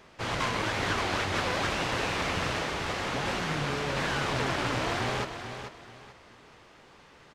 Electro-magnetic interference from the Colorino Talking Color Identifier and Light Probe when held near the internal Ferrite antenna on the back right of a 13-year-old boombox near the bottom of the AM broadcast band, from 530 to 580 khz. You first hear the device inactive being brought near the radio. This gives a low buzz of stacato clicks. At about 00:23 the light probe button is briefly pushed, you hear a quick boop of the light probe with low light level combined with the beginning of the white noise of the device active. If you put your ear near it after you use it, you will hear a slight hiss from the audio amplifier carrier idling for about a minute after last use. On the AM radio this translates to white noise. At 00:26 there is a double click and a distorted voice says black. The voice is being picked up by the AM radio. 10 seconds of white noise and I press the color button again and it says black. I put something else over the color sensor and it says a few more things.